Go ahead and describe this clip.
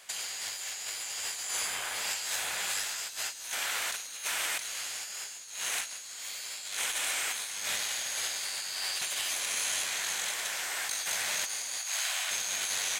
Sound of angle grinder . I Recorded with H6 ZOOM
Angle, Factory, grinder, iron, Machine, Milling, Strange